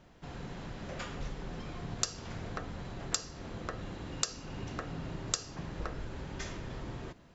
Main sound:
valve